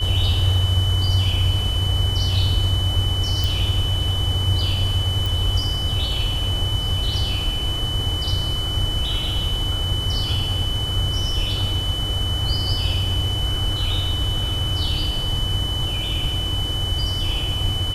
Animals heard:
Red-eyed Vireo